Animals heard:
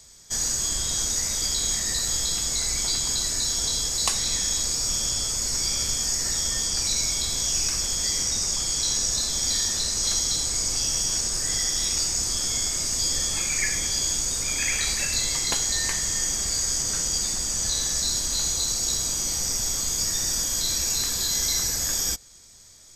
Black-billed Thrush, Cinereous Tinamou, Hauxwell's Thrush, Rufous-fronted Antthrush, unidentified bird